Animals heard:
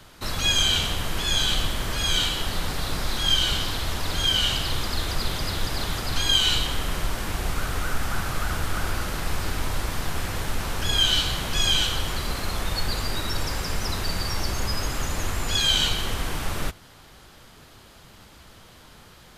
American Crow, Blue Jay, Ovenbird, Winter Wren